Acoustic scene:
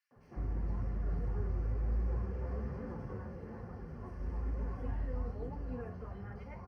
cafe